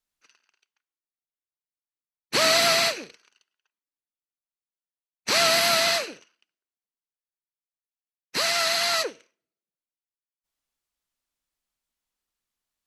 Straight die grinder - Atlas Copco g2412 - Start 4
Atlas Copco g2412 straight die grinder started four times.
4bar, atlas-copco, crafts, labor, pneumatic-tools, work